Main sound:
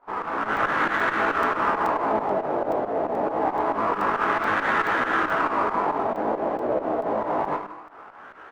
fan